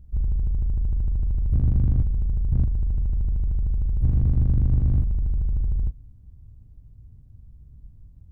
Motor Engine 1
A fake motor engine sound. This one was created by looping a bit of the first 'Base Drum' sample in AudioSauna's "Back to 808s" percussion pack. This was the result.